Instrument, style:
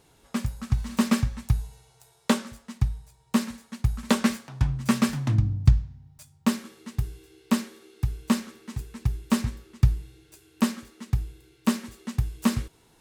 drum kit, funk